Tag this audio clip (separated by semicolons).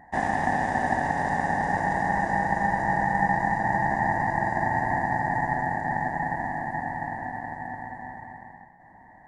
anxious; creepy; drama; ghost; haunted; horror; nightmare; scary; spooky; suspense; terrifying; terror; weird